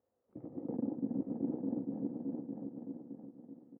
Rock Scrape 2
A stereo field recording of a granite rock being slid along granite bedrock. Rode NT-4 > FEL battery pre-amp > Zoom H2 line-in.
bedrock, field-recording, grind, rock, scrape, stereo, stone, xy